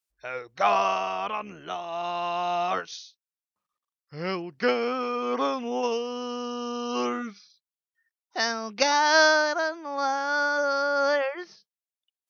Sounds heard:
singing, human voice